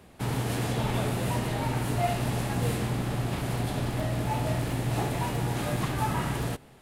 Recorded with Zoom H4n
On board Stereo Mics
The ambience of the checkout area of Walmart.